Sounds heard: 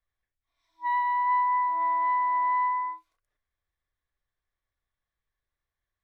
wind instrument and woodwind instrument, musical instrument, music